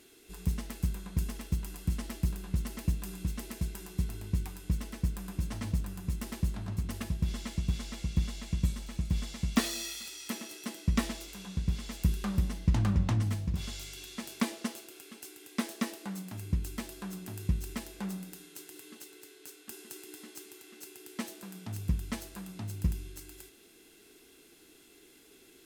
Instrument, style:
drum kit, jazz